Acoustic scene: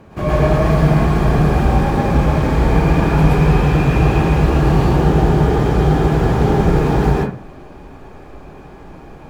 subway